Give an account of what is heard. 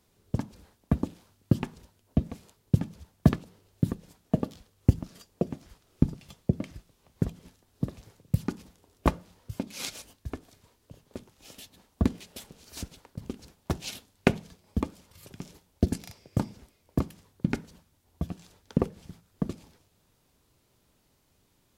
Footsteps Cowboy Boots Ceramic Stone Tile
Cowboy boots walking on ceramic tile. Studio created footstep foley.
foley, footsteps, fx, sfx, sound, sounddesign, soundeffects, soundfx, studio